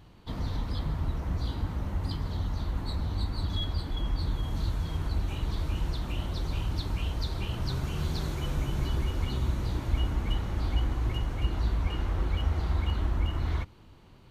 Residential St Columbia Waterfront District.1.2
Recording of Columbia St in Brooklyn. Bus, birds, cars.
ambiance, bus, city, field-recording, light, traffic